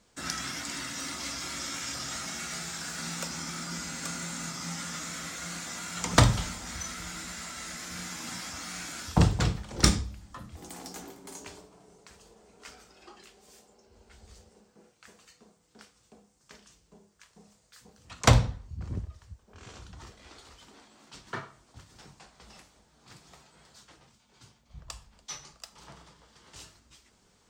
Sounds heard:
door open close, footsteps, light switch, running water